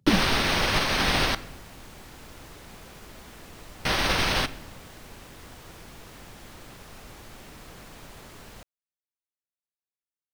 kick lowpassnoise2
I recorded these sounds with my Korg Monotribe. I found it can produce some seriously awesome percussion sounds, most cool of them being kick drums.
analog, bd, drum, filter, kick, low-pass, lpf, monotribe, noise, percussion